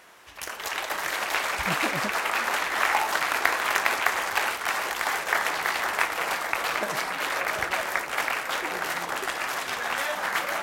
people gathered and applauding